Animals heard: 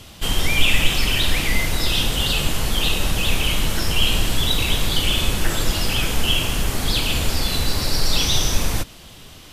Black-throated Blue Warbler, Red-eyed Vireo, Rose-breasted Grosbeak